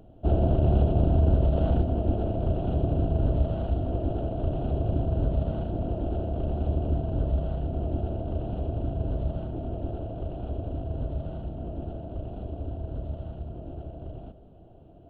video game sounds games